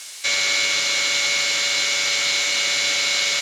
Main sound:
pump